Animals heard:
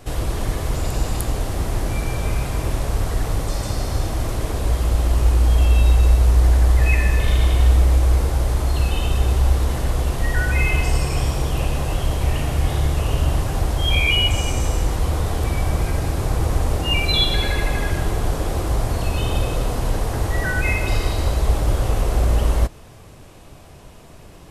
Scarlet Tanager, Wood Thrush